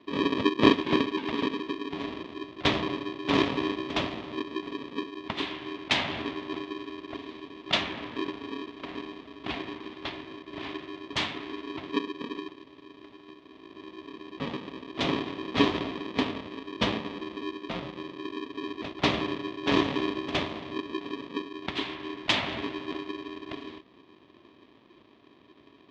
Walk on metal floor, iron, tin - Pasos en metal, hierro, chapa
footsteps iron metal tin pasos hierro chapa
hierro, footsteps, metal, chapa, iron, tin, pasos